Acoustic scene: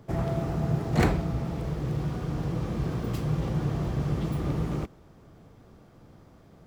subway